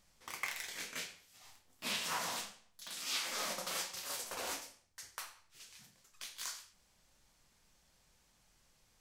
Scotch Tape
Zoom H2 recording of packaging a back pack into cellophane bags.